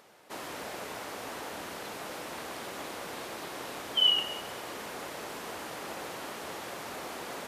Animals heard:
Hermit Thrush